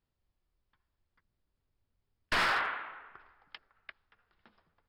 Bomb kl
A loud explosion. made by popping a little trick noisemaker by the mic and slowing it down
bang, bomb, boom, explosion, loud